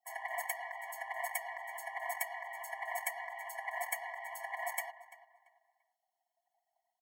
Space Tunnel 7
beat, dance, electronica, loop, processed